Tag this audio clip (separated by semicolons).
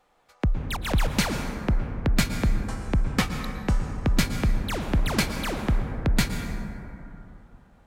dubstep; laser; lasergun; spaceship; 120bpm; delay; drum; synthesizer